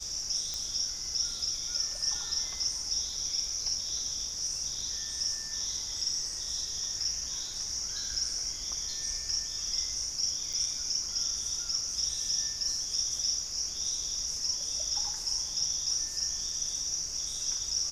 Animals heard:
Black-faced Antthrush, Collared Trogon, Hauxwell's Thrush, Russet-backed Oropendola, Screaming Piha